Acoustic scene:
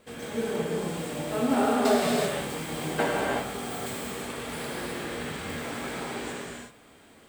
crowded indoor